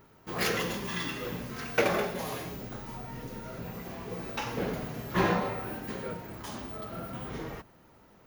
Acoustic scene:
cafe